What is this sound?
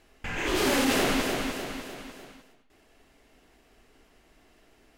Echo Jumpscare
jumpscare, scary, scream